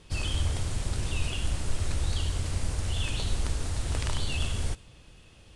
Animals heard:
Red-eyed Vireo